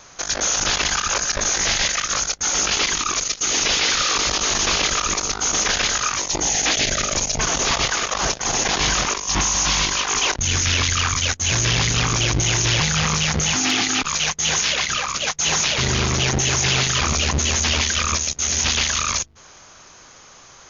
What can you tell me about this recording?
circuit bent keyboard
bent, circuit